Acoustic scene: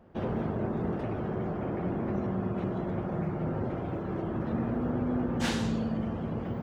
bus